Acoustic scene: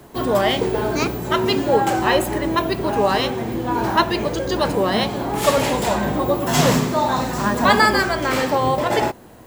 cafe